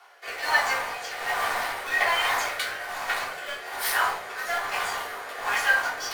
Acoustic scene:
bus